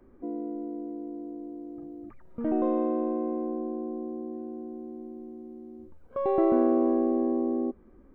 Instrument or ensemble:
electric guitar